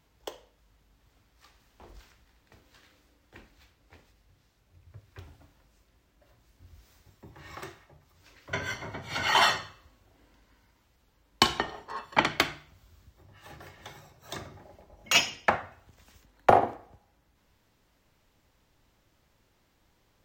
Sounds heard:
cutlery dishes, footsteps, light switch, wardrobe drawer open close